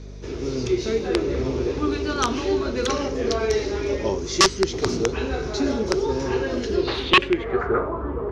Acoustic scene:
restaurant